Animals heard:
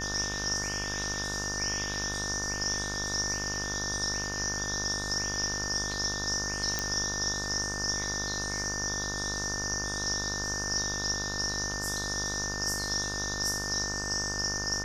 Gray Antbird, Purple-throated Fruitcrow, Screaming Piha, unidentified bird